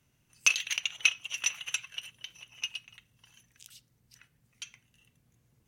Bathroom Tiles-Handled-02
The sound of ceramic bathroom tiles being played around with in someone's hands.
Ceramic, Clang, Handle, Handled, Move, Moved, Scrape, Tile, Tiles, Tink